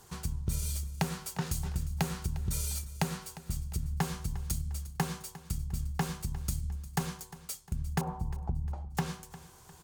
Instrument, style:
drum kit, rock